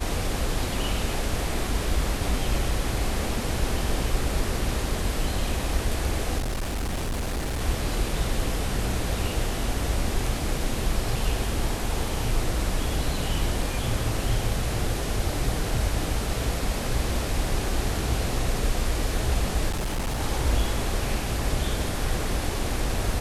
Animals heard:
Scarlet Tanager